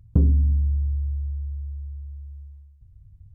African Drum4
Single shot on african hand drum.
percussion, drum